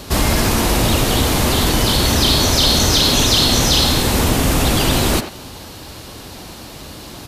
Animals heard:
Black-throated Blue Warbler, Ovenbird, Red-eyed Vireo